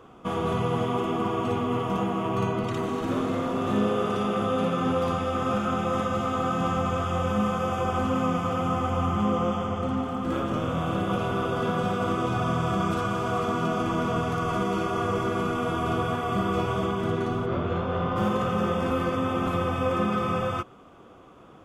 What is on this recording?
Mystery of the Dark Forest
ambience, atmosphere, choir, dark, guitar, music, mysterious